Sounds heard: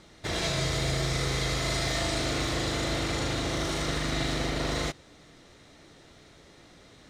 sawing, tools